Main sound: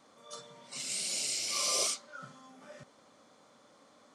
sniff